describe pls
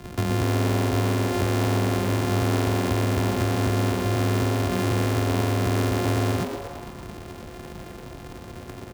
rhythmic dronescape 1 60bpm
a long rhythmic drone loop